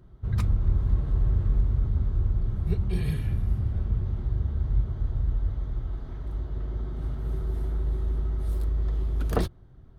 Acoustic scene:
car